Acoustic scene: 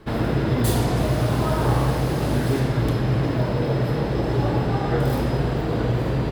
subway station